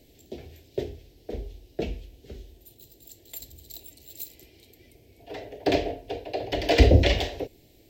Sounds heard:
door open close, footsteps, keychain